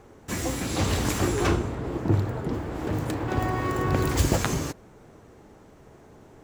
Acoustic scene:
bus